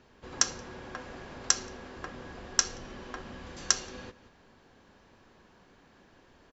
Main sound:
valve